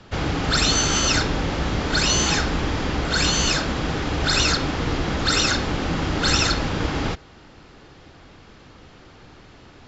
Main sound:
slide rail